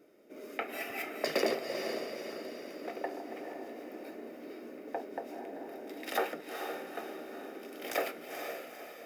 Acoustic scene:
kitchen